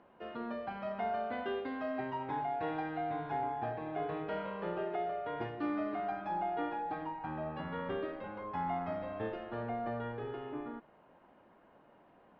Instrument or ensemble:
solo piano